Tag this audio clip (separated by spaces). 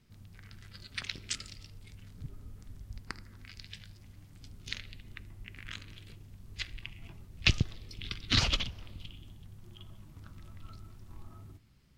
fx bones horror arm limbs horror-effects neck effects break flesh squelch torso horror-fx leg